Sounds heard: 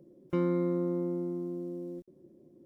electric guitar, strum, guitar, plucked string instrument, musical instrument, music